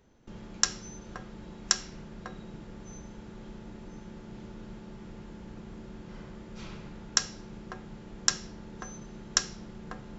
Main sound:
valve